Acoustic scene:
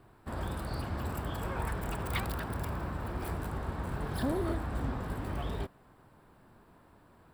park